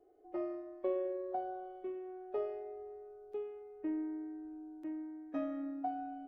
sad rpg-town background
Composed as an melancholic background music theme for a rpg town.
rpg, music, thoughtful, fantasy, dreamy, video-game, melancholic, background-music, town, game